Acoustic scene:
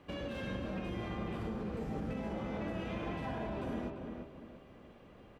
cafe